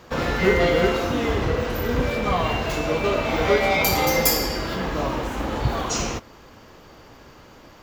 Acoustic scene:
subway station